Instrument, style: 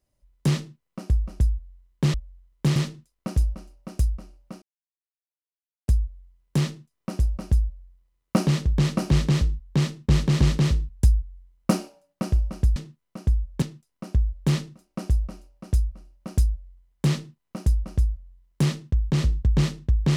drum kit, hiphop